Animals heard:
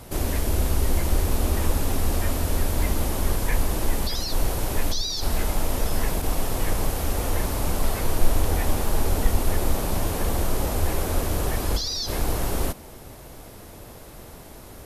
Erckel's Francolin, Hawaii Amakihi